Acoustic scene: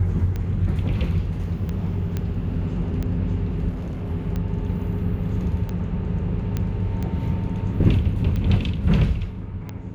bus